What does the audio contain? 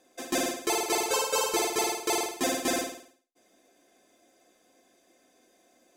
An 8-bit winning jingle sound to be used in old school games. Useful for when finishing levels, big power ups and completing achievements.